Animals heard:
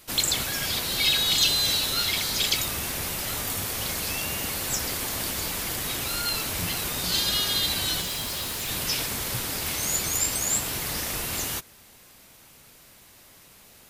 Red-cheeked Cordonbleu